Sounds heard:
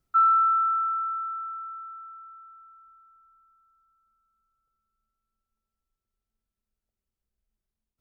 mallet percussion, percussion, musical instrument, music